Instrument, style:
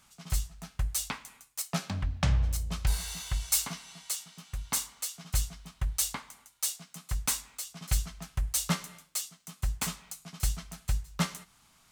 drum kit, funk